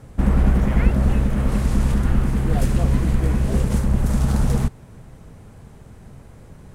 Bob Ulrich Shuttle Launch
This is a field recording, from the observation area, of the Space Shuttle STS130 launch of 2/8/2010. It includes crowd noise before and after the actual launch itself. Launch time was 4:14 AM, EST.
Bob Ulrich made this recording using a mini-disk recorder and a Crown SASS-P MKII Stereo PZM microphone.
ambience, launch, shuttle